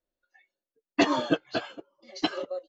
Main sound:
cough